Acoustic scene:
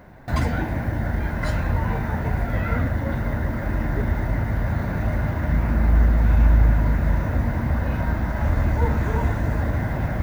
residential area